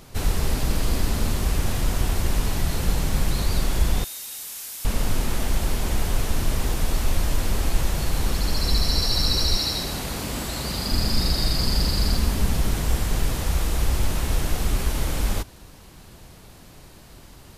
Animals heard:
Eastern Wood pewee, Pine Warbler